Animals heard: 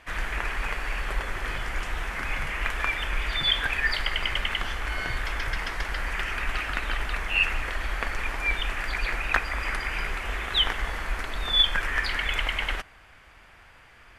Apapane, Hawaii Elepaio, Iiwi